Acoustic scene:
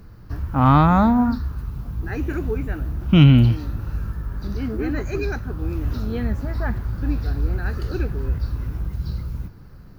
park